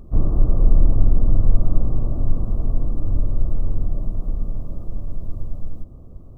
LAYERS 006 - Chrunched Church Organ Drone Pad - B0
LAYERS 006 - Chrunched Church Organ Drone Pad is an extensive multisample package containing 97 samples covering C0 till C8. The key name is included in the sample name. The sound of Chrunched Church Organ Drone Pad is mainly already in the name: an ambient organ drone sound with some interesting movement and harmonies that can be played as a PAD sound in your favourite sampler. It was created using NI Kontakt 3 as well as some soft synths (Karma Synth) within Cubase and a lot of convolution (Voxengo's Pristine Space is my favourite) and other reverbs as well as NI Spectral Delay.
organ, multisample, artificial, drone, pad, soundscape